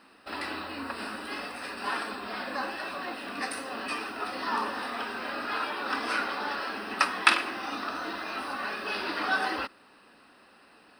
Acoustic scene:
restaurant